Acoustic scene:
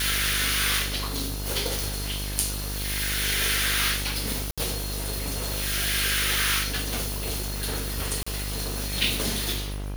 restroom